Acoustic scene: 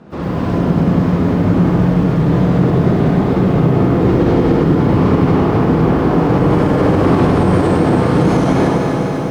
subway